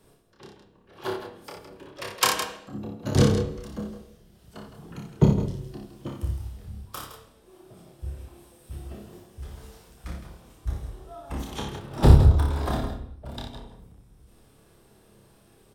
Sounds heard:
door open close, footsteps, light switch, window open close